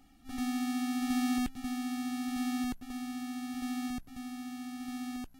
Atari FX 01
Soundeffects recorded from the Atari ST
Atari, Chiptune, Electronic, Soundeffects, YM2149